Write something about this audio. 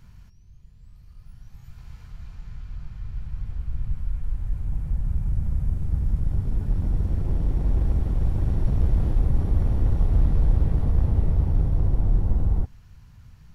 spaceship takeoff
A sci-fi spaceship taking off.
Recording Credit (Last Name):
engine, engines, spaceship, future, takeoff, space, sci-fi